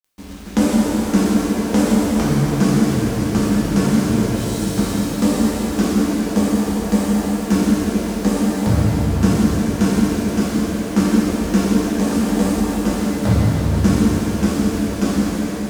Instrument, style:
drum kit, neworleans